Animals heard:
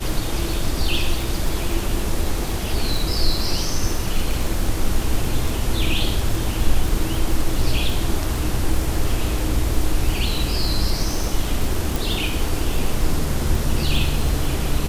Black-throated Blue Warbler, Ovenbird, Red-eyed Vireo